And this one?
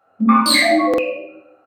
FX SH4
I recorded these sounds with my Korg Monotribe. I found it can produce some seriously awesome percussion sounds, most cool of them being kick drums.
fx, analog, sample-and-hold, percussion, monotribe